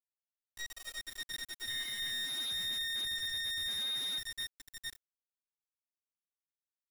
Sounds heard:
wind instrument and woodwind instrument, musical instrument, music